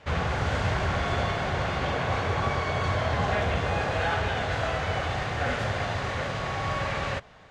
26.08.2016: Wrocławska street in Poznań (Poland) ambiance: overlapping sounds of street hubbub, tramways, walking people, cyclists and street musician (violinist).
Recorder: marantz pmd 660m + shure vp88/no processing
violin, Poland, street-musician, music, field-recording, ambience, street